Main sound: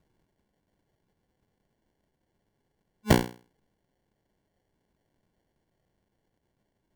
cough